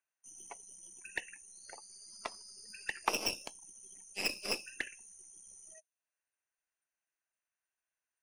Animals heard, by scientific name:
Dendropsophus minutus, Leptodactylus podicipinus, Physalaemus albonotatus